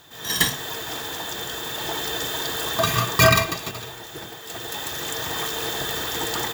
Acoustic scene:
kitchen